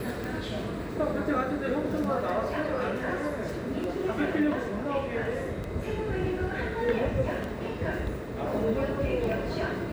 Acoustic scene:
subway station